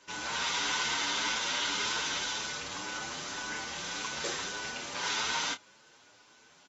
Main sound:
pump